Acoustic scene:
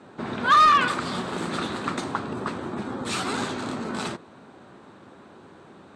park